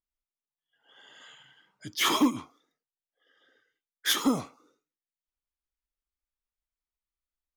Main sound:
sneeze